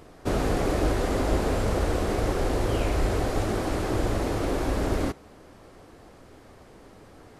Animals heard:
Veery